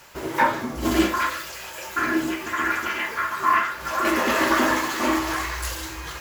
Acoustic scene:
restroom